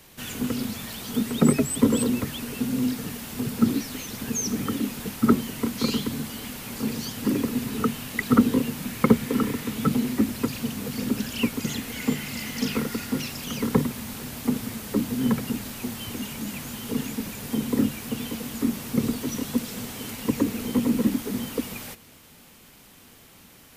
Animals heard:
Red-cheeked Cordonbleu